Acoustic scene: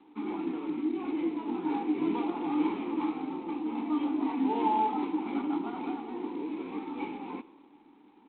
crowded indoor